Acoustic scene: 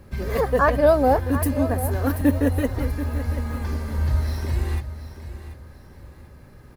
car